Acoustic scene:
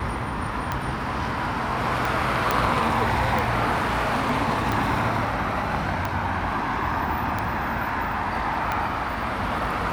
street